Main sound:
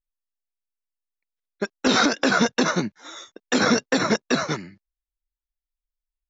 cough